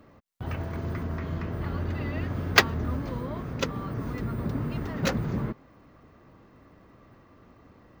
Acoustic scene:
car